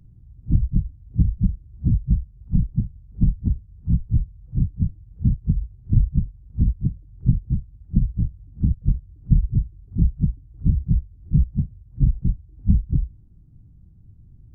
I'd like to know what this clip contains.
Heart beat.Pounding.Blood flows in the veins(6lrs)
The sound of an intensely pulsating heart muscle or heart. With concomitant blood pressure murmur. Created artificially. Hope this will be helpful to you. Enjoy it!
I ask you, if possible, to help this wonderful site (not me) stay afloat and develop further.
cinematic, stress, video, rhythm, pump, scary, thriller, dramatic, fear, blood, thump, contractions, afraid, heart-beat, pulse, noise, regular, horror, pumping, heart